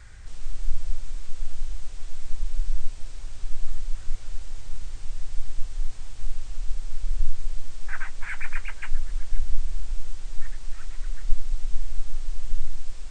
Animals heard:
Band-rumped Storm-Petrel